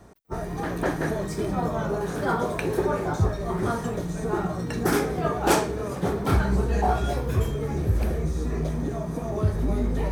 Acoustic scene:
cafe